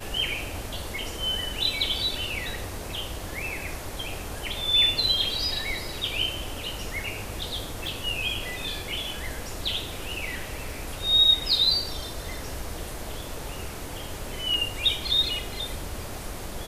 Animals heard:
Black-headed Grosbeak, Hermit Thrush